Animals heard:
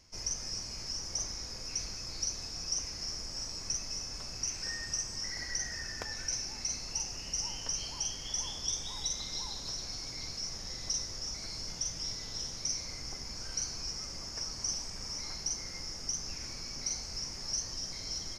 Black-faced Antthrush, Black-tailed Trogon, Dusky-capped Greenlet, Dusky-throated Antshrike, Hauxwell's Thrush, Purple-throated Fruitcrow, unidentified bird